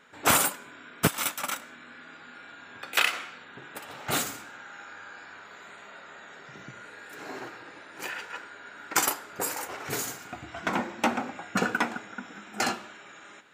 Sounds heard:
cutlery dishes, vacuum cleaner, wardrobe drawer open close